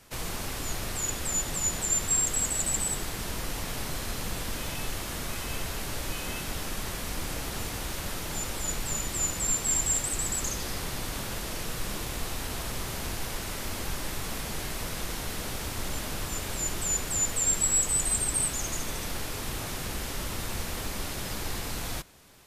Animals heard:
Golden-crowned Kinglet, Mountain Chickadee, Red-breasted Nuthatch